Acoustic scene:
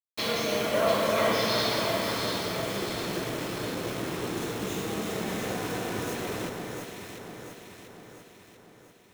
subway station